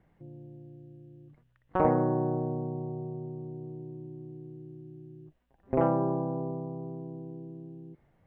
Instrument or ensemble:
electric guitar